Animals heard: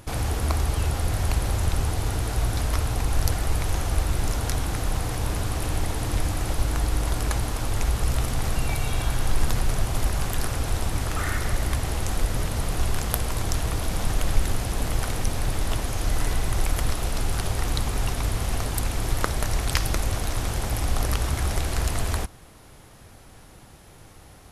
Red-bellied Woodpecker, Wood Thrush